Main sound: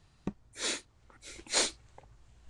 sniff